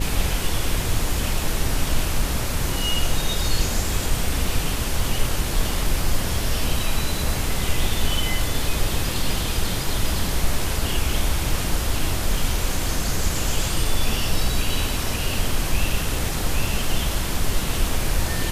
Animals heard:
Black-throated Green Warbler, Blackburnian Warbler, Great Crested Flycatcher, Hermit Thrush, Ovenbird